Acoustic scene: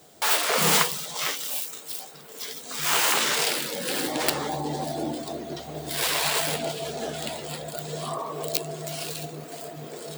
elevator